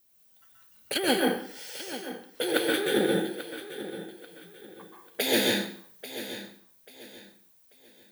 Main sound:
throat clearing